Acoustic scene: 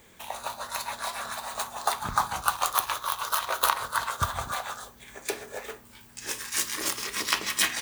restroom